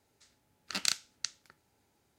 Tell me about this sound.
This is from a library of sounds I call "PET Sounds", after the plastic material PET that's mainly used for water bottles. This library contains various sounds/loops created by using waste plastic in an attempt to give this noxious material at least some useful purpose by acoustically "upcycling" it.
ecology, plastic